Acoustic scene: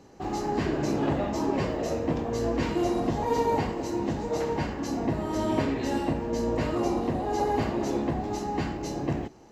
cafe